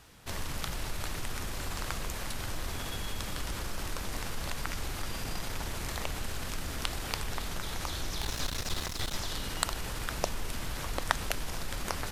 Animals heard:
Ovenbird